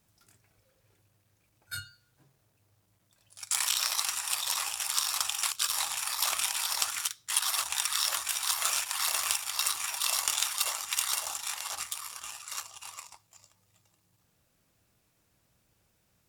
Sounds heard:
coffee machine, cutlery dishes